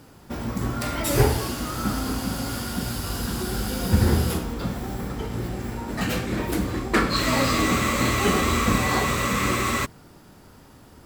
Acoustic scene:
cafe